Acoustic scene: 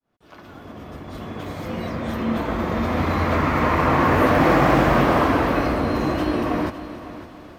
street